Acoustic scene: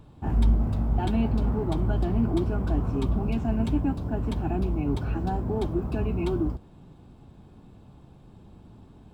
car